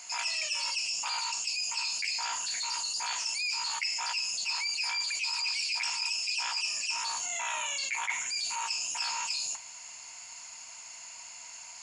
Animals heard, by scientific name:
Dendropsophus minutus, Dendropsophus nanus, Leptodactylus podicipinus, Physalaemus albonotatus, Pithecopus azureus, Scinax fuscovarius